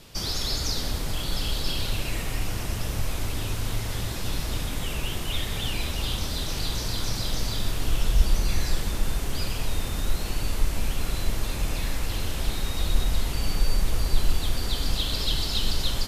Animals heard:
Black-capped Chickadee, Chestnut-sided Warbler, Eastern Wood pewee, Mourning Warbler, Ovenbird, Red-eyed Vireo, Scarlet Tanager, White-throated Sparrow